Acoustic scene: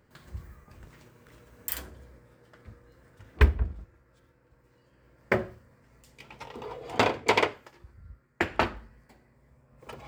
kitchen